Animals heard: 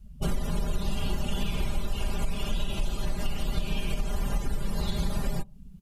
Red-eyed Vireo, Scarlet Tanager